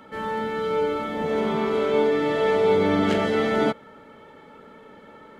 20100213.tuning.ovation
musicians tuning their instruments (symphonic orchestra), then silence, then welcoming ovation. Olympus LS10 internal mics.
ambiance, concert, murmur, music, performance, stalls, theater